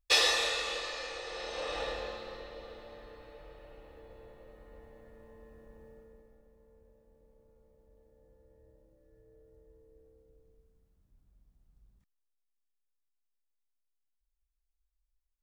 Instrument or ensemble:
clash cymbals